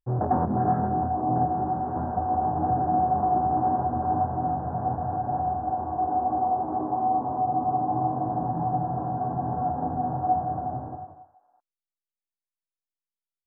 Solar startup (338268 Erokia's 'Playstation Style Power On Sound Effect')
Solar boot up.
A resampling of Erokia's 'Playstation Style Power On Sound Effect'. The sample was transposed an octave up and processed with a lowpass filter and a bell eq boost to the mid frequencies.
solar-system, star, wide, digital, electric, sound-effect, system, deep, startup, sounddesign, effect, sound-design, start-fx, sun, soundeffect, future, sfx, erokia, sci-fi, sound, space, abstract, starsystem, device-power-on-sound-1, solar-startup, star-system, fx, solar, phrase-FX